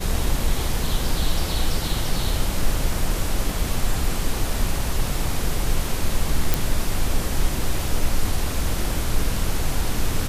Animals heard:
Ovenbird